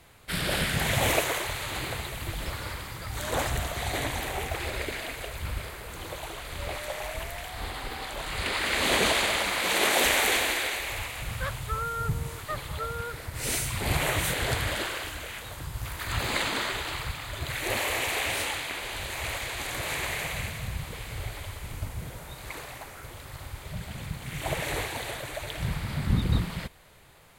Beach near Oban
The sands of Ganavan are only a couple of miles north of Oban, apart from a stupid holiday housing scheme a great beach. It was just too windy to record and thanks Graeme for the sound affects :-) . OKM binaural microphones with A3 adapter into R-09HR recorder.